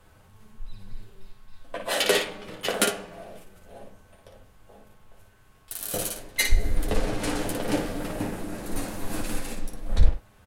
Unlocking Large Metal Door
Large metal door being opened in theatre.
chains, clang, door, effects, hit, large, metal, metallic, ominous, opening, sfx, steel, ting